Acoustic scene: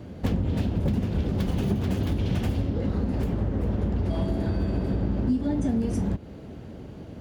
bus